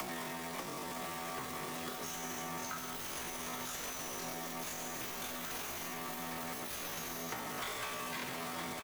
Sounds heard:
door open close, footsteps, keychain